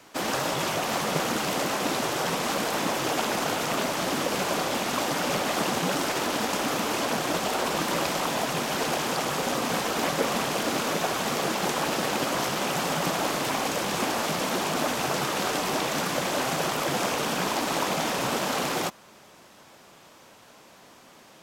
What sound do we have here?
small waterfall
Water falls down several steps in a small stream, quite noisily, recorded on Zoom H2 in the south of sweden.
creek, waterfall, flowing, stream, river, water, gurgling, babbling, rivulet, brook, running